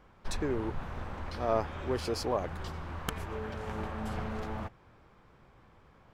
GGB A0201 opening remarks
Ambient recording near the Golden Gate Bridge in San Francisco, CA, USA as recordists prepare for a contact-mic and photo session. Recorded October 18, 2009 using a Sony PCM-D50 recorder with wind sock. Good reference level for recordings in this pack: conversation, foghorns, seagulls, etc.
seagull, wikiGong, built-in-microphone, ambient, microphone, spoken-words, traffic, field-recording, bridge, banter, foghorn, Golden-Gate-Bridge, Sony-PCM-D50